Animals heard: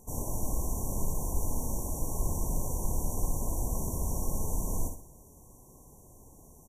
Red-eyed Vireo